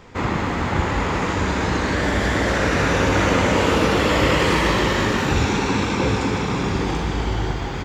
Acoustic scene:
street